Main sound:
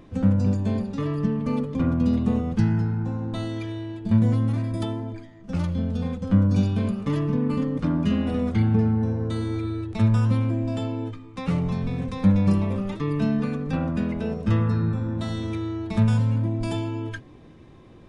guitar